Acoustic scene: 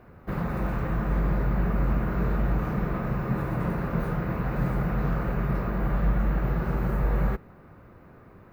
elevator